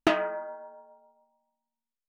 TT12x8-VHP-HdE-v12
A 1-shot sample taken of a 12-inch diameter, 8-inch deep tom-tom, recorded with an Equitek E100 close-mic and two
Peavey electret condenser microphones in an XY pair.
Notes for samples in this pack:
Tuning:
LP = Low Pitch
MP = Medium Pitch
HP = High Pitch
VHP = Very High Pitch
Playing style:
Hd = Head Strike
HdC = Head-Center Strike
HdE = Head-Edge Strike
RS = Rimshot (Simultaneous Head and Rim) Strike
Rm = Rim Strike
1-shot, multisample, tom, velocity